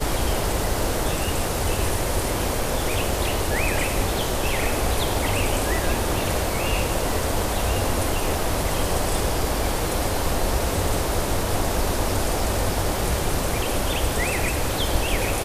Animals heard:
Black-headed Grosbeak